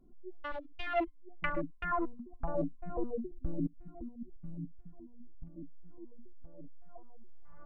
SpaceDub 006 HF hearted
More cool dub/ambient-dub SFX synthesized in Audacity.